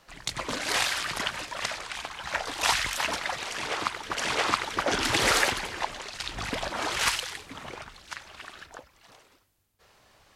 Askeleet vedessä / Footsteps, wading, walking in the water, puddle, slush
Kahlausta vedessä, lätäkössä, loskassa.
Paikka/Place: Suomi / Finland / Espoo, Luukki
Aika/Date: 22.04.1969
Tehosteet, Yleisradio, Vesi, Water, Footsteps, Slush, Suomi, Soundfx, Wet, Yle, Walk, Finnish-Broadcasting-Company, Askeleet, Finland, Kahlaus, Wading, Field-recording, Loska, Wade, Walking